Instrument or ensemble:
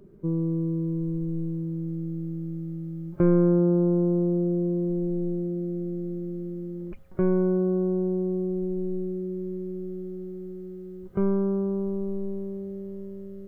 electric guitar